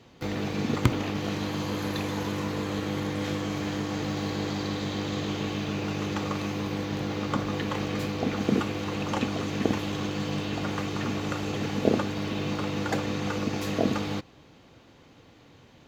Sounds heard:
coffee machine, microwave